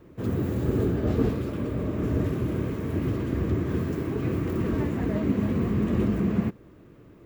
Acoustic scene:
subway